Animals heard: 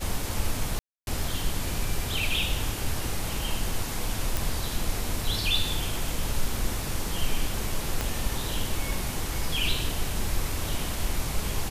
Hermit Thrush, Red-eyed Vireo